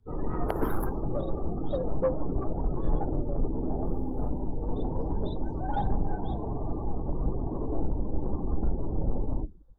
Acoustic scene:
residential area